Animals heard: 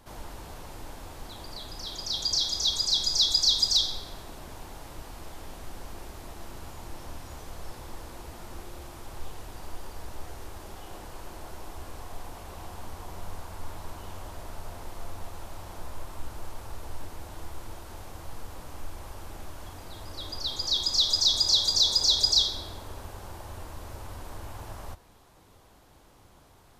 Brown Creeper, Ovenbird